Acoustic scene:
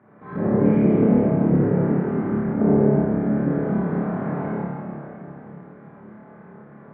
car